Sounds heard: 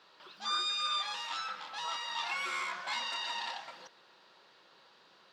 bird, fowl, wild animals, animal, livestock and farm animals and working animals